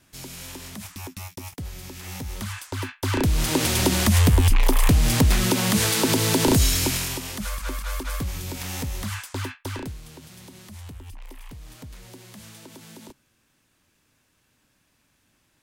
Dubstep FL Studio + Vital Test
A pretty cool totally loopable dubstep test. Made in FL Studio 20.
hard, glitch-hop, techno, dance, hardstyle, fx, dub-step, reverb, panning, sound, pan, dubstep, electro, house, echo, bounce, bomb, delay, drop, ambient, effect, club, electronic, minimal, dub, fail, rave, trance, acid